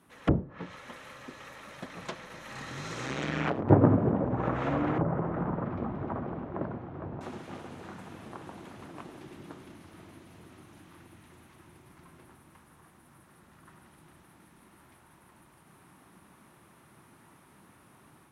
Departure with on field gravel road